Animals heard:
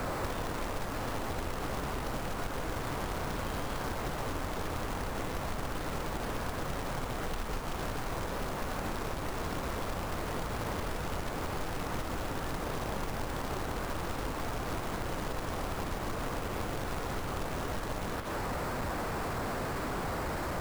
Mountain Chickadee, Warbling Vireo